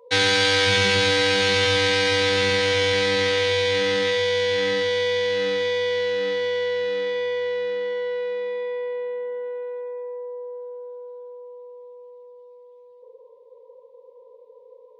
Dist Chr B-G 2strs 12th up
Fretted 12th fret on the B (2nd) string and the 15th fret on the E (1st) string. Up strum.
lead-guitar, lead, distortion, distorted-guitar, distorted, guitar, guitar-chords